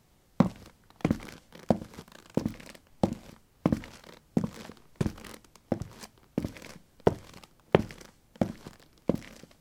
paving 18a trekkingboots walk
Walking on pavement tiles: trekking boots. Recorded with a ZOOM H2 in a basement of a house: a wooden container filled with earth onto which three larger paving slabs were placed. Normalized with Audacity.
footstep, footsteps, step, steps, walk, walking